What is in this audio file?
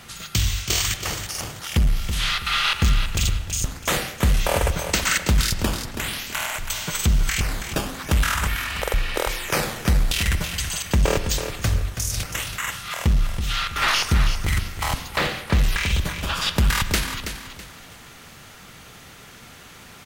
Glitch Drum loop 9h - 8 bars 85 bpm
Loop without tail so you can loop it and cut as much as you want.
drum, drum-loop, electronic, groovy, loop, percussion, percussion-loop, rhythm